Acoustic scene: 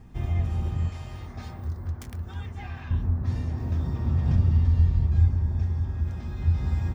car